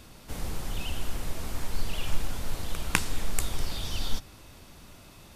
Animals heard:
Ovenbird, Red-eyed Vireo